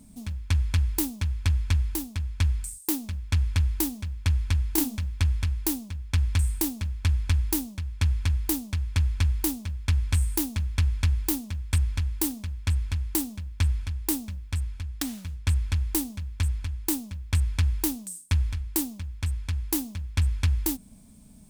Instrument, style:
drum kit, rock